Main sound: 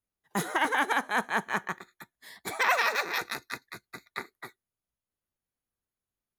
laughter